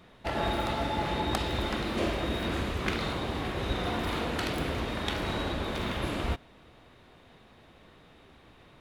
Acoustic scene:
subway station